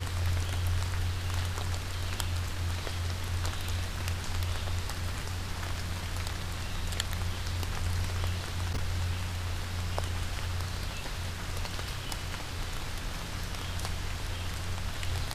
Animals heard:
Red-eyed Vireo